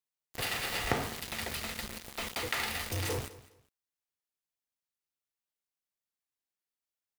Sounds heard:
crackle